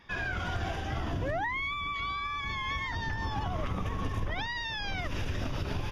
Roller Coaster Screams on Big Thunder Mountain in Disneyland